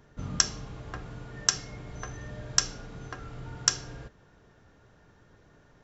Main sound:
valve